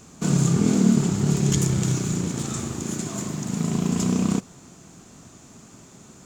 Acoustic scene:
residential area